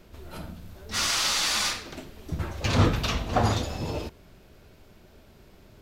Bus Closing Door
We are inside a bus. Outside, a silent square, sunday morning. The driver let us record from the inside and closed the door for us
barcelona, bus, closing, door